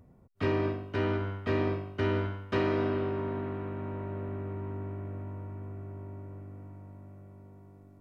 Piano Jazz Chords
music, jazz, piano